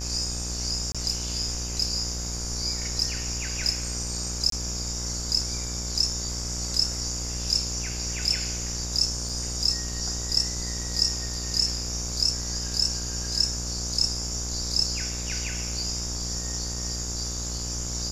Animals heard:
Black-faced Antthrush, Buff-breasted Wren, Hauxwell's Thrush, Little Tinamou, unidentified bird